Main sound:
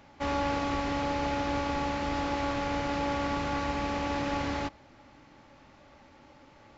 fan